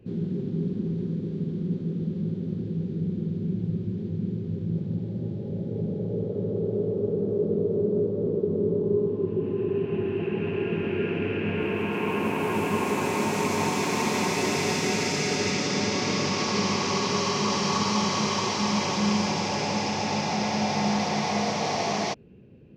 Dark Atmosphere
A dark ambience, probably of some non-existent tunnel or metro.
Notes coming from Carbon 2 (Reaktor) and stretched and pitch-shifted by Paulstretch.
airy, ambience, ambient, atmosphere, black, breath, cold, dark, industrial, long, metro, paulstretch, suspenseful, synth, synthetic, tunnel